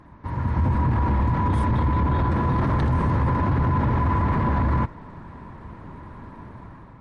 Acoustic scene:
car